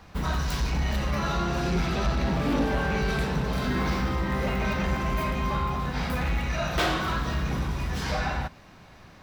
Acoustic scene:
restaurant